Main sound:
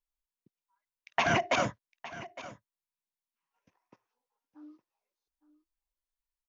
cough